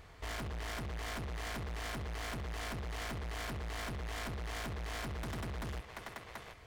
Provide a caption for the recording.
xKicks - We Satan
There are plenty of new xKicks still sitting on my computer here… and i mean tens of thousands of now-HQ distorted kicks just waiting to be released for free.
kick, techno, kickdrum, beat, hard, drum, hardstyle, distorted, bass, gabber, hardcore, bass-drum, distortion, bassdrum